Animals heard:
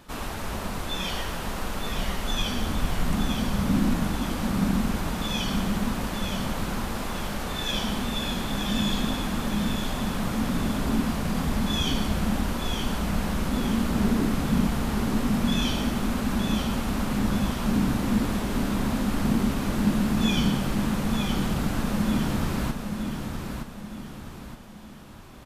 Blue Jay